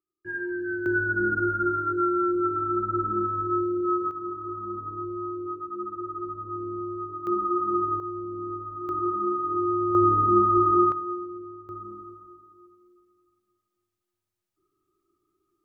High Resonance Patch - G#2
This is a sample from my Q Rack hardware synth. It is part of the "Q multi 006: High Resonance Patch" sample pack. The sound is on the key in the name of the file. To create this samples both filters had high resonance settings, so both filters go into self oscillation.